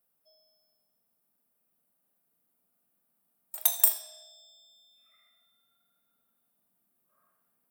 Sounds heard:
doorbell, door, domestic sounds and home sounds, alarm